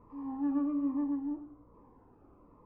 ghostly giggle
haunted, paranormal, giggle, creepy, phantom, haunting, sinister, ghost, horror, ghostly, spooky